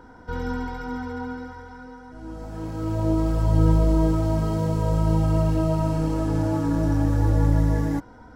relaxation music #31
Relaxation Music for multiple purposes created by using a synthesizer and recorded with Magix studio.